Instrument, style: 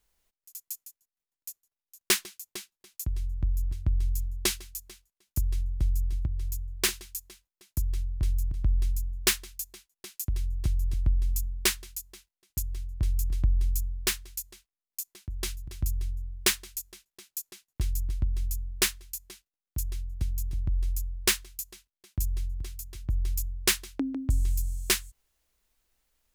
drum kit, hiphop